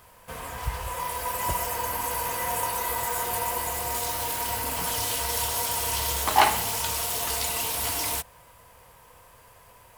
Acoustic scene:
restroom